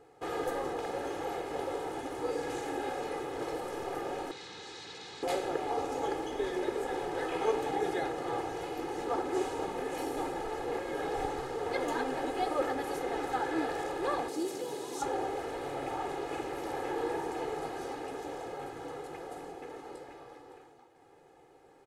Ben Shewmaker - Omiya Train Station
Upstairs at Omiya train station when it is quite busy.
omiya, people, train